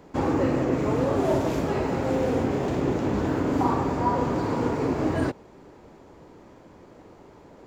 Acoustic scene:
subway station